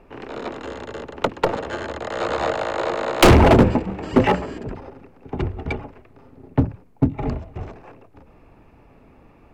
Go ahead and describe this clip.
A hydrophone field-recording of sections of ice being levered against the main body of ice in a pond.DIY Panasonic WM-61A hydrophones > FEL battery pre-amp > Zoom H2 line-in.
trosol, crack, thump, creak, field-recording, hydrophones, water, squeal, lever, groan, ice, spaced-pair